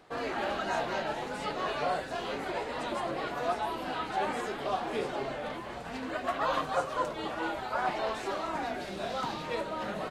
crowd int medium dense active fun McGill students cafeteria eating area Montreal, Canada
active, cafeteria, Canada, crowd, dense, fun, int, McGill, medium, Montreal, students